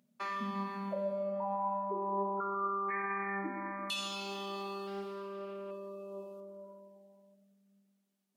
piano sequence
piano processed samples remix
transformation, piano, pluck